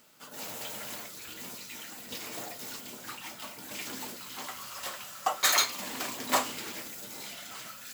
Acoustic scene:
kitchen